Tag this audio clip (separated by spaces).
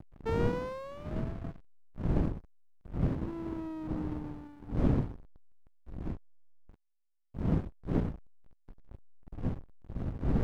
ghost rising falling nord hoot digital